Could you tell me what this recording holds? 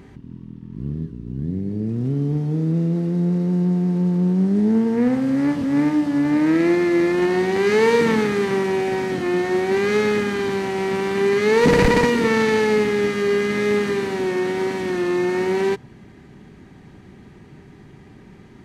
Kawasaki Ninja Burnout
I've made a burnout with my Kawasaki Ninja ZX6R and Recorded that.
Limiter, Motorcycle, Burnout, Exhaust, Kawasaki, ZX6R, Ninja, Engine